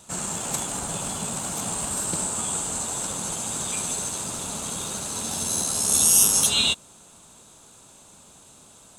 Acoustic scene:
park